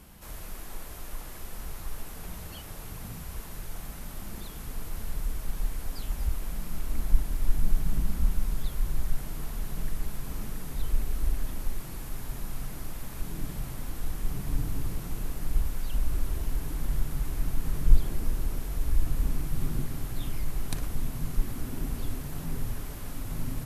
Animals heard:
Gray-crowned Rosy-Finch